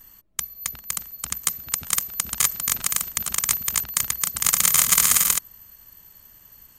I took a single sample of a needle dropping and multiplied it many times to create the effect of a bucket of pins and needles being dumped out on a concrete floor.
needle, pin, drops, drop, pins, needles, multiple